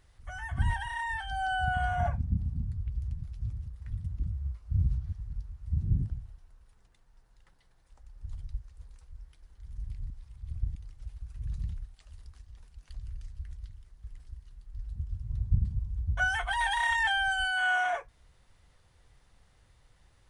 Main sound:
rooster crow